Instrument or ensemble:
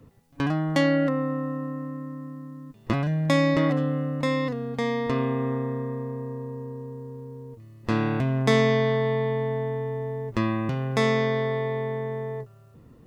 acoustic guitar